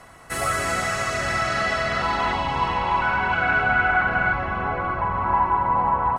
Once I made these pads for yourself. They are in my music. But you can use them totally free.
soundscape, texture